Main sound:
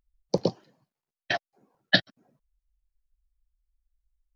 cough